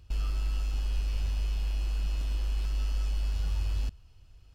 Fluorescent light buzzing
Not the loudest, but the humming of my microscope lamp, which is a circle-shaped fluorescent light. the humming came from the body of the microscope. I rested the mic on the body of the microscope and did noise reduction and amplified the audio